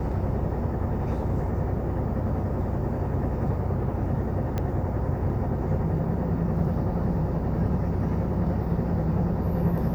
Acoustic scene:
bus